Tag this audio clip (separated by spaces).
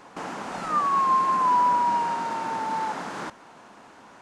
beach mixing-humans mixinghumans sea sound-painting yell yelling